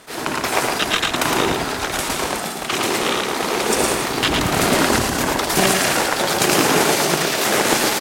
ski fiskeben pulk
This recording is from a day we went out for crosscountry skiing at Gaustablikk, Rjukan, Norway. It was recorded with my camcorder and the built-in mic. You can also hear a pulk at the end of the recording. Weather: nice and sunny about -7 degrees C.
snow, winter